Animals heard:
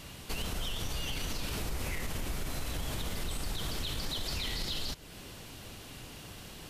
Chestnut-sided Warbler, Eastern Wood pewee, Ovenbird, Red-eyed Vireo, Scarlet Tanager, Veery